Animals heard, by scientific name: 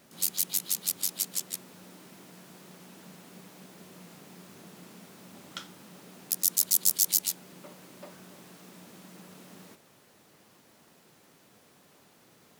Chorthippus vagans